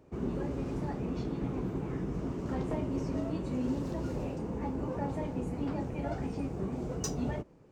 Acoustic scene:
subway